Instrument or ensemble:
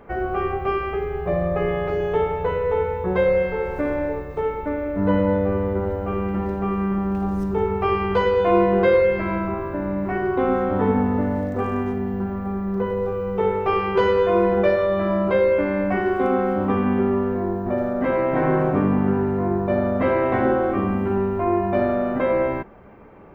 solo piano